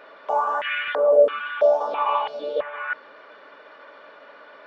filtered pad stab
A short filtered pulsing pad.
Good for dub, house and ambient.
All my own work.
filtered, effect, ambient, soundscape